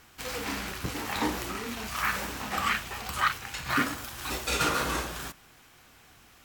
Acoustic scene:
restaurant